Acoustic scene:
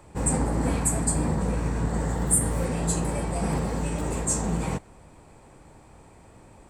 subway